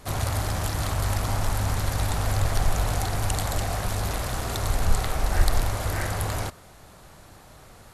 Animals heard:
Mallard